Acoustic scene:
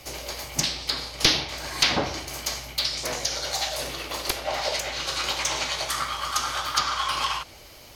restroom